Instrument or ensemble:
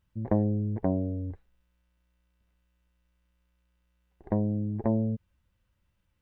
electric guitar